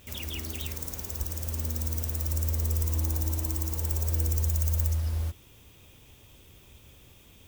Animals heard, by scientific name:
Omocestus rufipes